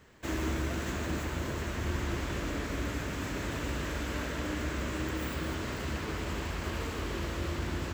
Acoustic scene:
street